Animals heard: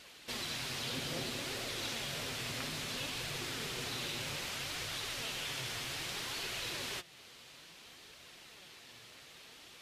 Red-eyed Vireo